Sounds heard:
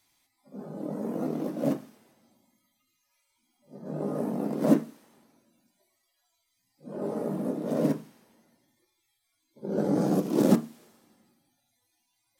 zipper (clothing), domestic sounds and home sounds